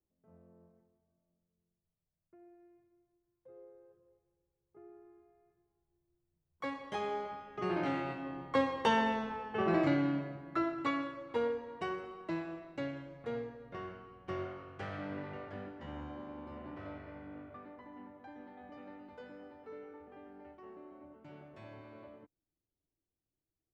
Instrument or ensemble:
solo piano